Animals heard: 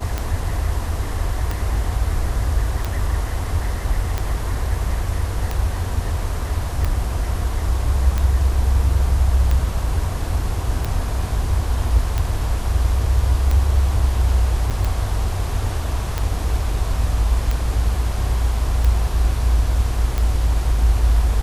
unidentified bird